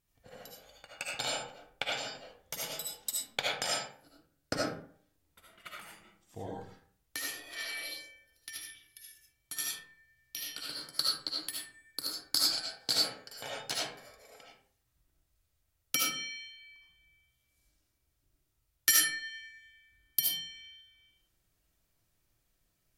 Various utensils clinking on wine glasses. Great for layering.